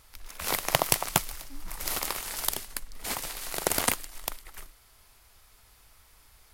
Walking on twigs
A recording of me walking on old, dry twigs in the forest.
crackle, ambience, snap, branch, twigs